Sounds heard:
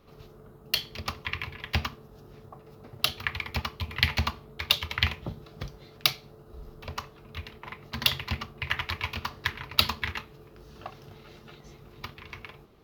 keyboard typing, light switch